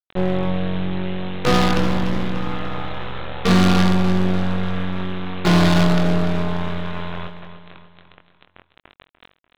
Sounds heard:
piano, keyboard (musical), musical instrument, music